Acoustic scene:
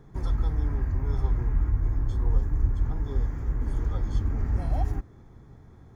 car